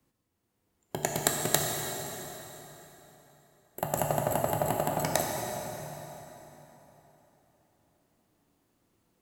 Touchpad, clicking
Hitting the touchpad's clicking bar.